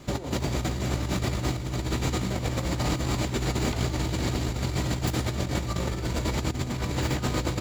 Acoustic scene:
cafe